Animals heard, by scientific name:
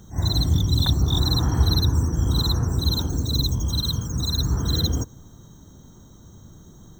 Allonemobius allardi